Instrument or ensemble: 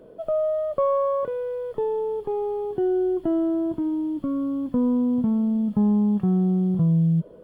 electric guitar